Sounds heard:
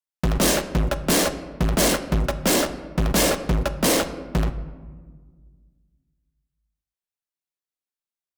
drum kit, percussion, musical instrument, music